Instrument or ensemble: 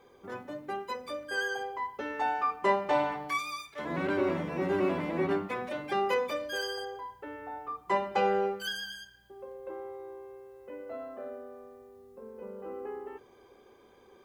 accompanied violin